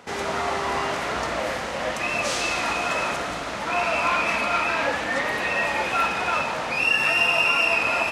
people shouting slogans (in Spanish), whistling and making all types of noises. Recorded during a demonstration at Paseo del Prado (Madrid) against cuts in research budget by the Spanish Government. Main slogan: "Investigar es trabajar" (Research is hard work). Olympus LS10 internal mics.